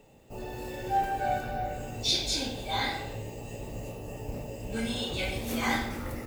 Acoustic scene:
elevator